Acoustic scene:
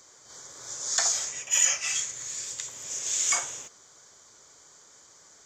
kitchen